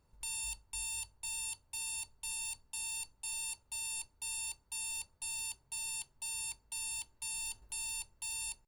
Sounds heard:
alarm